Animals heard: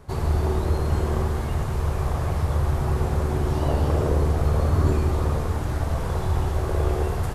Eastern Wood-Pewee